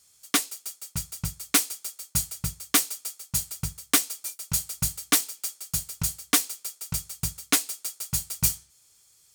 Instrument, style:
drum kit, rock